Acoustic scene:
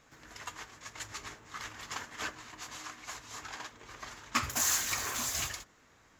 kitchen